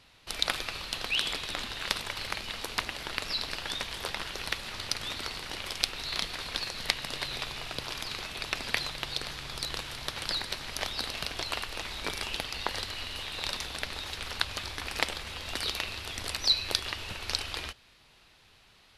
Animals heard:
Iiwi, Omao, Red-billed Leiothrix, Warbling White-eye